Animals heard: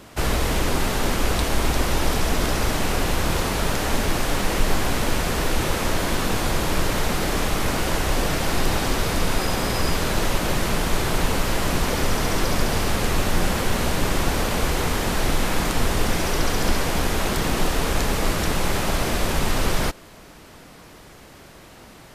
Black-throated Green Warbler, Dark-eyed Junco